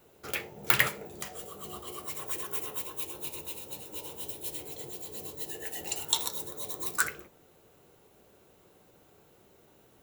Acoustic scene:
restroom